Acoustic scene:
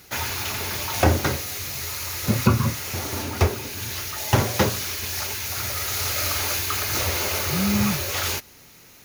kitchen